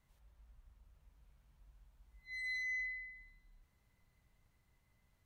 Gate Creak 3
The creaking of a gate at nighttime. Made using a gate. And fear.